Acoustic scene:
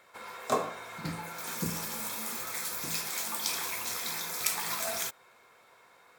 restroom